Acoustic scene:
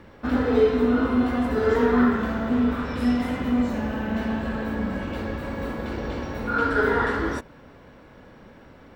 subway station